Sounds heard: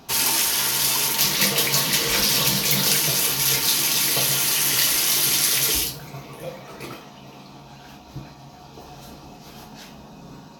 running water